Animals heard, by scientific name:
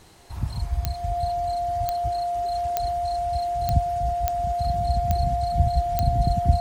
Gryllus campestris